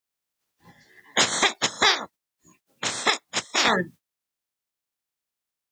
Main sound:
cough